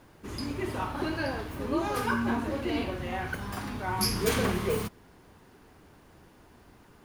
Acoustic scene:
restaurant